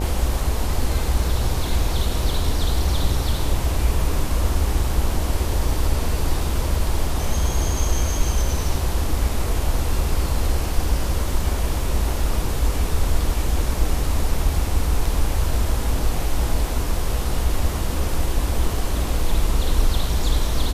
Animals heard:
Downy Woodpecker, Ovenbird